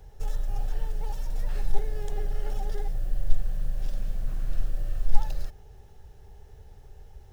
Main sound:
mosquito